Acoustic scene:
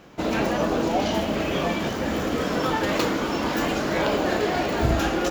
crowded indoor